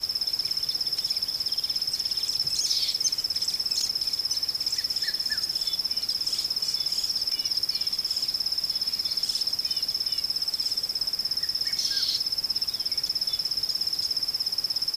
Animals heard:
Fork-tailed Drongo, Red-chested Cuckoo